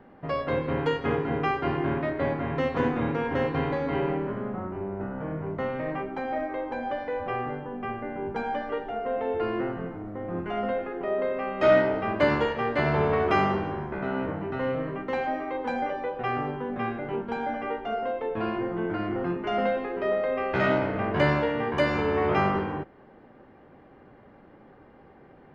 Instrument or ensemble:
solo piano